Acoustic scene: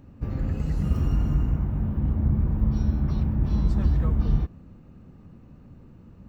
car